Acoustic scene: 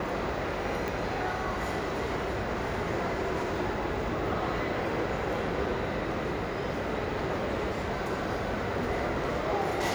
crowded indoor